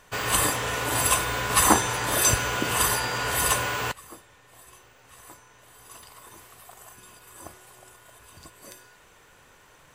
This is a recording of a Tibetian singing bowl being rubbed with a wooden rod until it starts ringing.